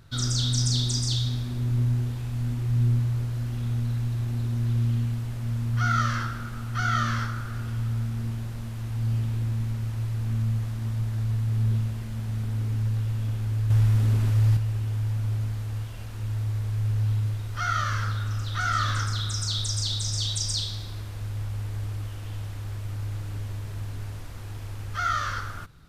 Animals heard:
American Crow, Blackburnian Warbler, Ovenbird, Red-eyed Vireo